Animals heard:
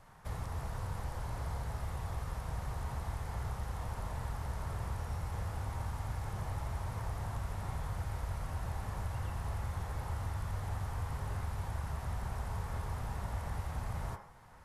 Baltimore Oriole